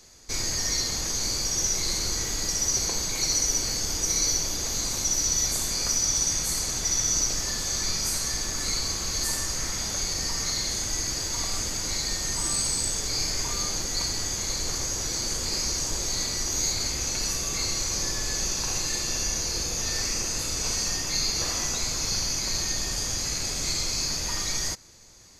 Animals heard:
Little Tinamou, unidentified bird